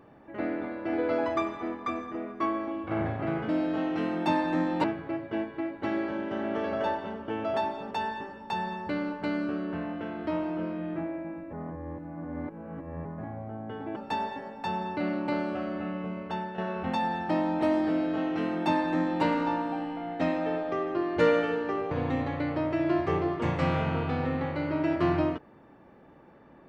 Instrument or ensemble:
solo piano